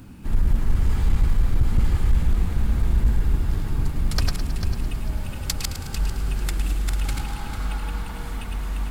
FX RoadNoises
Driving around/parking with a mic pointed out the window, for background for an audio drama. Windows roll up and down.
car, street, road, traffic, field-recording, driving